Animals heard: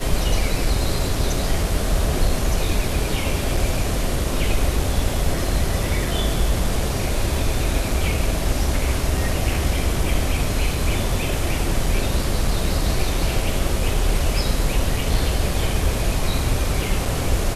Common Yellowthroat, Great Crested Flycatcher, unidentified bird